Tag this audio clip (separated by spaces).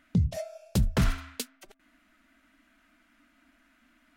loop syncopated drum 140bpm dubstep